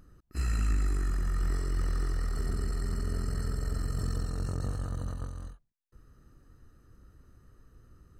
Recording myself attempting to do a very deep and slow growl.